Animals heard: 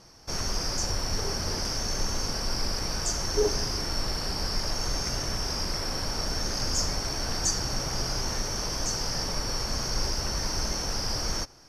Rufous-capped Warbler